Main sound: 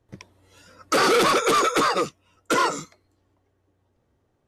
cough